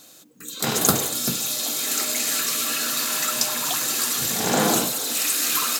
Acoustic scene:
kitchen